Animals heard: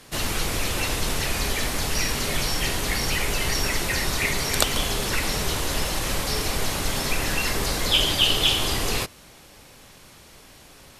Yellow-whiskered Greenbul